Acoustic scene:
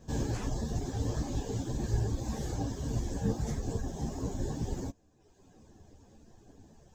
elevator